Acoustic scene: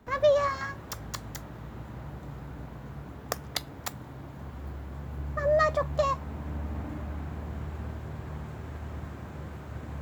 residential area